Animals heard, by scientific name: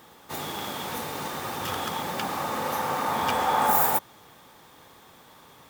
Antaxius difformis